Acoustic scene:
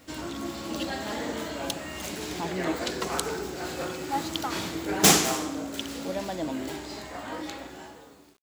restaurant